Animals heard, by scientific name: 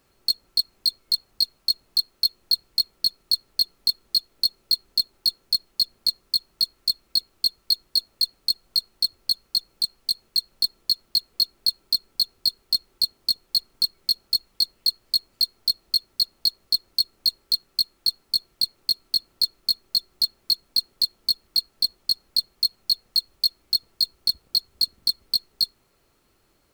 Loxoblemmus arietulus